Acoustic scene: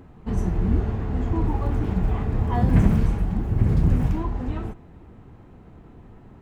bus